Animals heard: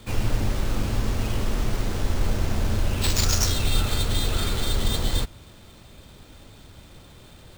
American Crow, American Robin, Black-capped Chickadee, Red-eyed Vireo